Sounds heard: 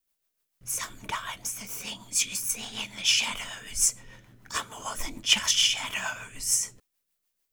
whispering, human voice